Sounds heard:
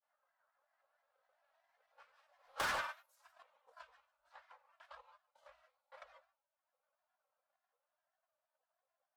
footsteps